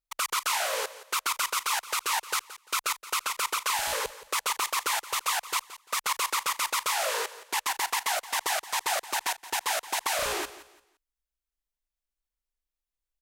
a Dry version of this random screech I've made, playing a random pattern.